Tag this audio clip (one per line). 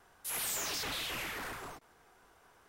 8-bit
arcade
chip
chippy
decimated
lo-fi
noise
retro
video-game